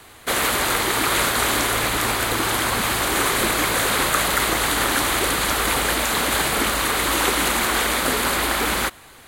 An ideal gear to carry on a walk is the Sharp MD-DR 470H minidisk player and the Soundman OKM II binaural microphones, because both don´t take much space and make good recordings.
This recording was done on the 03.06.2006 in the Harz
Mountains, the first major hills in the north of Germany. The stream is
called the Innerste and it was pretty full of water. A nice clear sound.